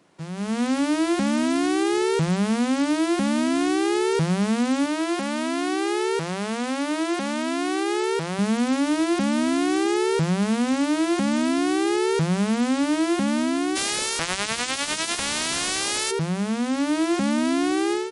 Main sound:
alarm